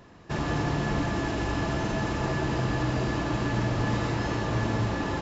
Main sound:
fan